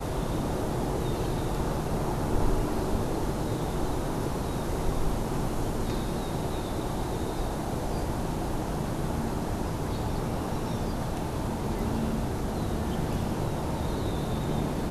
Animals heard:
Red-winged Blackbird